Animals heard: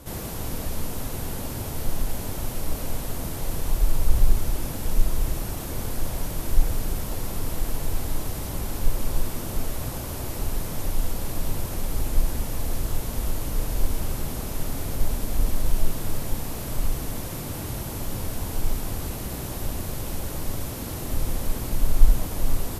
White-crowned Sparrow